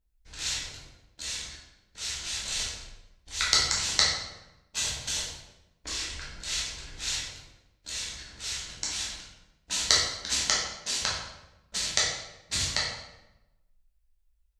spray bottle for sunburn